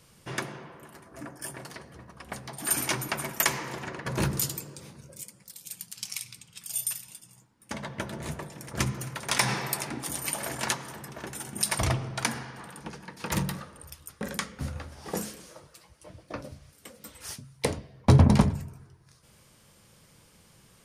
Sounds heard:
door open close, footsteps, keychain